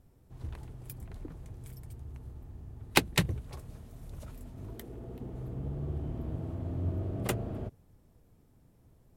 CarInterior Start AutoTransX Turn
Sounds of car interior during first portion of a trip. Its a Nissan Rogue, and you might notice the CVT. Recorded with just an H4n on the seat. Extremely boring. Rough guide:
0:00 - 0:10 Entry & Ignition
0:10 - 0:20 Back out of garage into street
0:21 Automatic door locks
0:22 - 1:04 First road segment, approx 25 mph
0:36 Seat belt click
0:52 - 1:04 Turn signal and Decelerate to Stop
1:05 - end Second road segment, approx 45 mph
1:18 Bump of crossing over a bridge